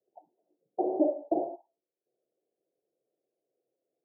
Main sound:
cough